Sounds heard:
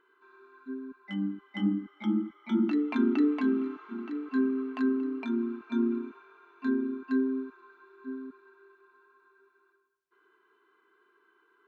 marimba and xylophone, mallet percussion, percussion, musical instrument, music